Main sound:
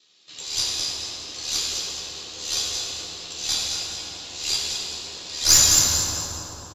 slide rail